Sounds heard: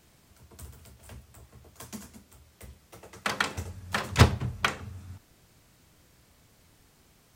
keyboard typing